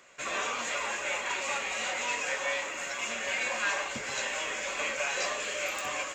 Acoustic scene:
crowded indoor